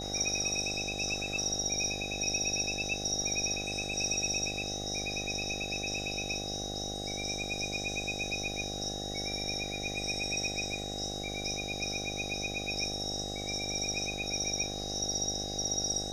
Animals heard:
Black-faced Antthrush, Long-winged Antwren, Plain-winged Antshrike, Plumbeous Antbird, Thrush-like Wren